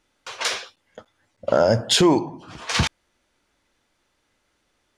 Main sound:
sneeze